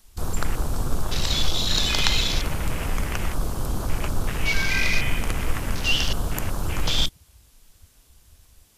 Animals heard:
Veery, Wood Thrush